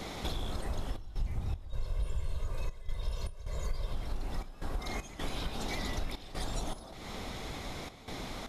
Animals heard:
unidentified bird